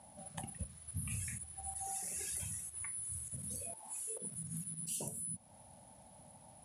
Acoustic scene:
elevator